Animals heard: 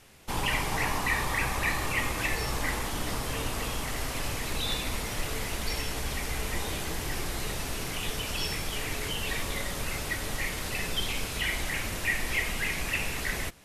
Yellow-whiskered Greenbul